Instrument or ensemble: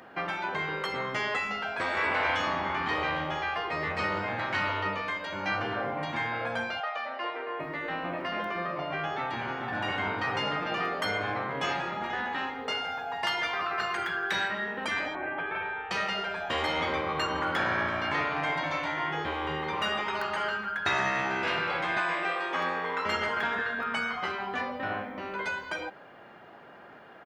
solo piano